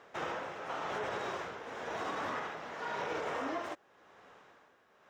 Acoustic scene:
subway station